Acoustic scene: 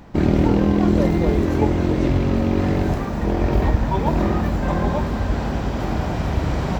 street